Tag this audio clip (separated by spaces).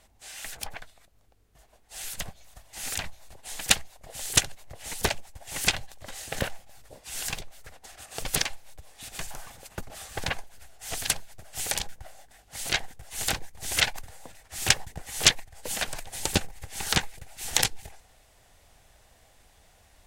flip book fast turn flipping pages page